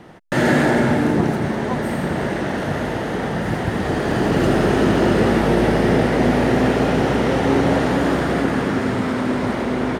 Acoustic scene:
street